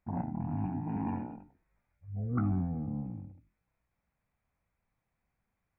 I Need to Eat Something...
Ooooooooooooooooooooooooooooooooooooooooooouuuuuuuuuuuuuuuuuuuuuuuuuuuuuuuggggggggggggggggggggghhhhhhh!!!!!!!!!!!!!!!!! Uggggggggggh! 260 whole hours without food, my grumbling stomach is very hungry and angry. Seriously, I need to eat something, but I decided to wait a while longer to eat.
grumbles, borborygmus, hungry, moan, starving, moaning, females, rumbles, borborygmi, starvation, belly, growling, recording, rumbling, grumbling, sound, roars, sounds, roaring, grumble, growls, soundeffect, growl, humans, tummy, moans, stomach, roar, rumble